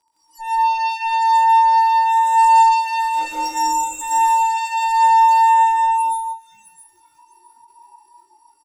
Tono Corto Agudo
bohemia glass glasses wine flute violin jangle tinkle clank cling clang clink chink ring
clink, cling, glasses, clank, wine, ring, jangle, tinkle, flute, bohemia, clang, glass, chink, violin